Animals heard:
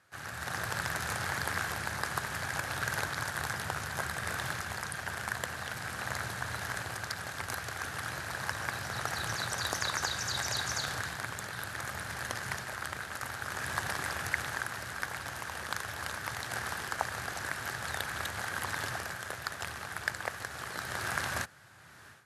Ovenbird